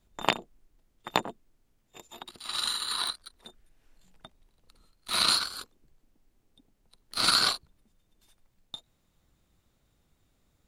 This is a long sample of me hitting, scratching and rolling all sorts of stones against one another, somewhere in the Moroccan desert. The sounds are pretty good quality, recorded with a Sony PCM-D50.